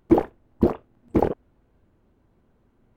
glug glug glug
or whatever the sound is of chugging a beer.
mix of 521585__boyscontentclub__drinking-liquid-sound and 56270__q-k__water-drink